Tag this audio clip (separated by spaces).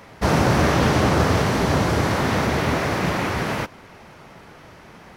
beach field-recording waves ocean water